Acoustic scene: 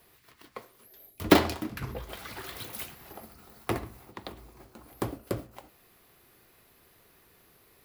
kitchen